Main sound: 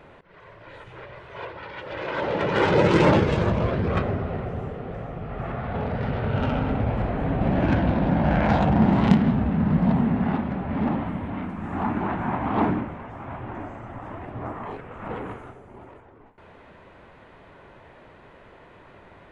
airplane